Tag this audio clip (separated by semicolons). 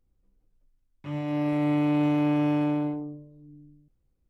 single-note; cello; multisample; neumann-U87; good-sounds; D3